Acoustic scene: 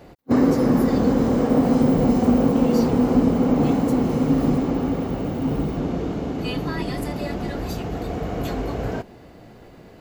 subway